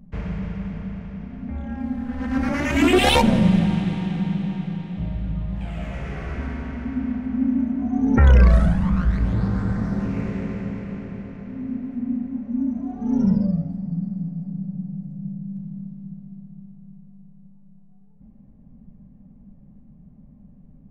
goldfish racing (water)
This little ditty is one of my own electronic beats run through a doppler plugin and added reverb/delay. The effect is really cool.
ambient, soundscape